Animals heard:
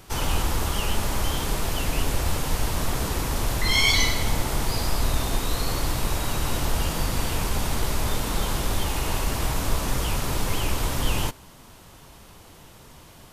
Black-throated Blue Warbler, Blue Jay, Eastern Wood pewee, Scarlet Tanager, Veery, White-throated Sparrow